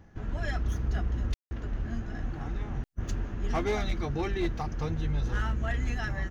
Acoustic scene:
car